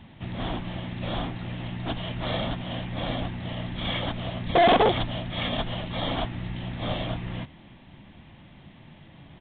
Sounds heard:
dog, domestic animals and pets, animal